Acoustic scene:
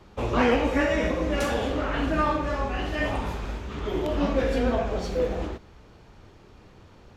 subway station